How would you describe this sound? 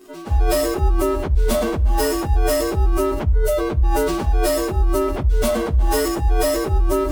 rind a casa
Synth melody loop on detroit-house style drums
kick, dance, drum